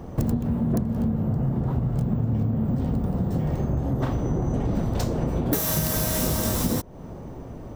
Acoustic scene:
bus